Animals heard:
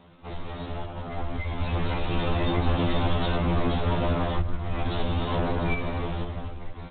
Common Grackle, Red-winged Blackbird